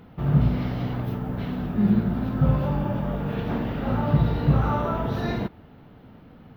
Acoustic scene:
cafe